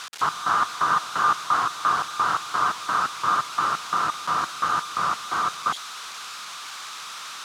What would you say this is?
Steam train (sythesized) 01
Original track has been recorded by Sony IC Recorder and it has been edited in Audacity by this effects: Paulstretch, Tremolo and Change tempo/pitch.